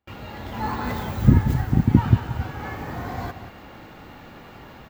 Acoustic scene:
park